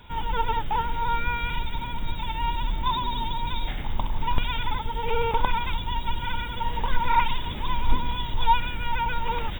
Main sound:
mosquito